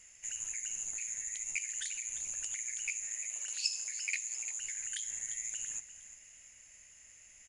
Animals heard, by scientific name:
Dendropsophus minutus, Leptodactylus podicipinus, Physalaemus albonotatus, Pithecopus azureus